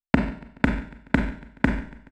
kick 120bpm01-16
120bpm, beat, drum, drum-loop, drums, kick, loop, quantized, rhythm